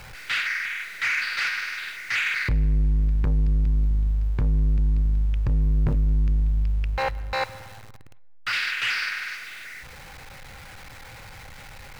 beat46( 80bpm)
drum-loop, rubbish, beat, rhythm